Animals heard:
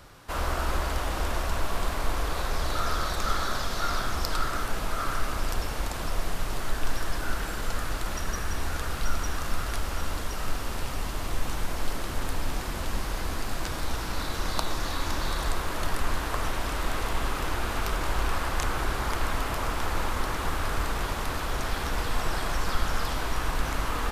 American Crow, Ovenbird